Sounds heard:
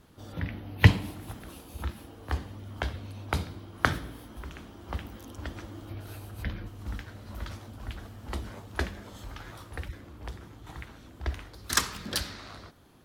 door open close, footsteps